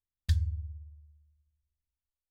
This pack samples a Middle-Eastern hand drum called an Udu. To achieve a stereo effect, two drums of different pitches were assigned to the left and right channels. Recorded articulations include a low open tone, a high open tone, a strike on the drum's shell, and a pitch bend. You can also find seperately a basic rhythm loop if you browse my other uploaded files. Feedback is welcome and appreciated. Enjoy!
drum, middle-east, percussion, hand, acoustic